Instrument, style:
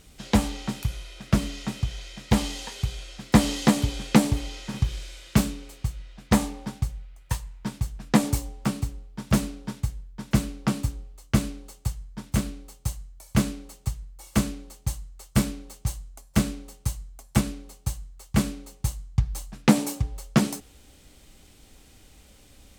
drum kit, rock